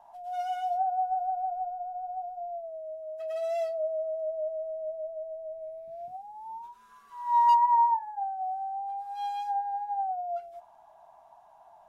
Jules' Musical Saw no voices
My old friend Jules Lawrence popped round to provide the voice for Poniros the evil ringmaster in 'Dream Girl' Episode 4 of Ad Astral podcast, and also brought his musical saw for some spooky sound effects as a backdrop to a freakshow. This version has had our voices edited out.